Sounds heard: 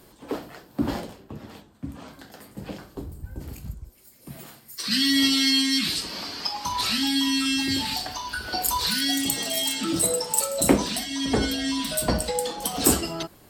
footsteps, keychain, phone ringing